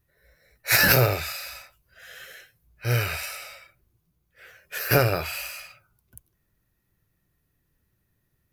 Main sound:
sigh